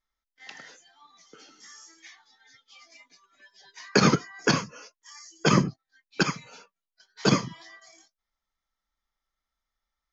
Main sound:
cough